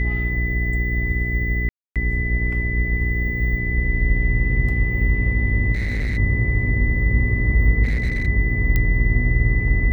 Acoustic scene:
car